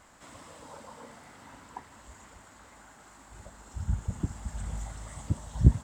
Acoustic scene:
street